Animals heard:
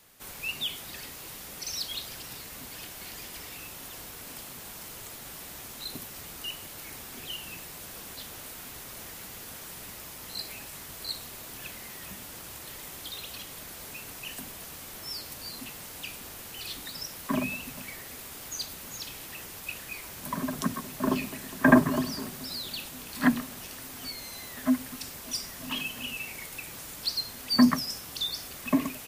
Mocking Cliff-Chat